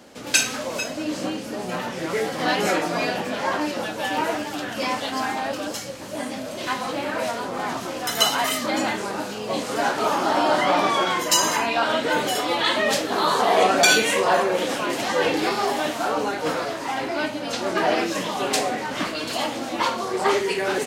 Thailand crowd int medium active young people Belgian tourists eating at roadside restaurant heavy walla, cutlery, and steps movement closer perspective +nearby passing traffic near end
field-recording, roadside, walla, restaurant